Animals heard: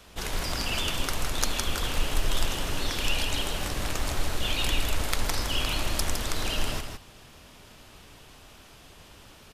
Red-eyed Vireo